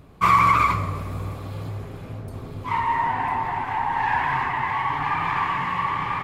Multiple sounds combined to created the actions of a car being stolen off the street. Car window broken, door opened and closed, attempt to start engine, engine starting and doing a burnout as it speeds away.
car-jacking, engine-start, theft, tires-squeal